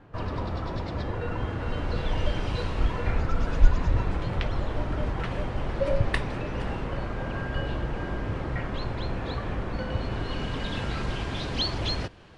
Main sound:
sheep or goat bleat